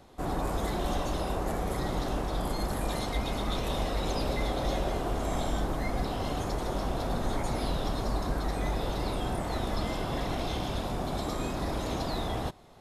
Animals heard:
Common Grackle, unidentified bird